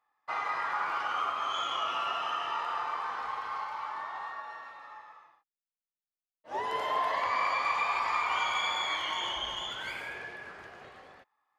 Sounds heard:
crowd, cheering, human group actions